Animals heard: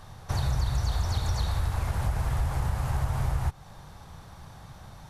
Ovenbird